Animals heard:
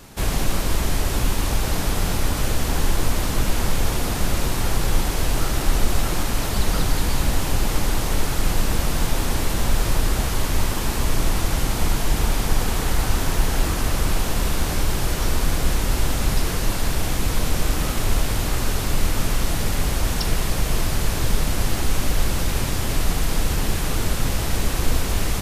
American Crow, Yellow-rumped Warbler